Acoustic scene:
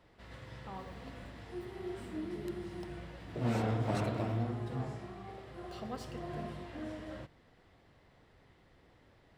cafe